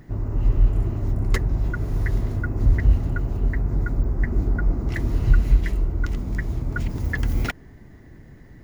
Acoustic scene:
car